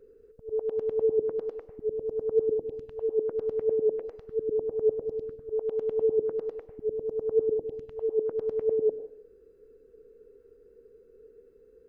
I generated a sine wave with audacity, and applied the wahwah and phaser effects multiple times with different settings. I don't know what I would use this for, but it's fun to listen to.
beep, beeps, clicking, fun, tone